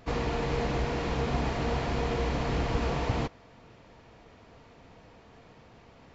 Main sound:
fan